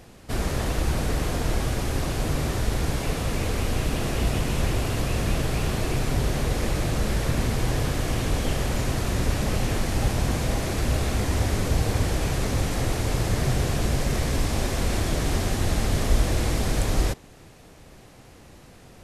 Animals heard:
Great Crested Flycatcher